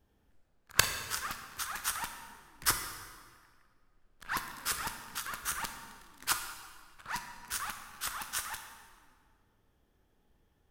eloprogo-handtorchrhythm
one of the squeeze-powered batteeryless torches they used at eloprogo.
buzz, click, torch